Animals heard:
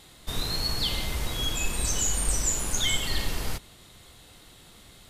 Blackburnian Warbler, Blue-headed Vireo, Eastern Wood pewee, Hermit Thrush, Wood Thrush